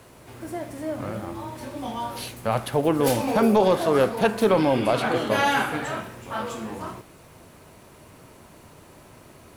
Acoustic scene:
crowded indoor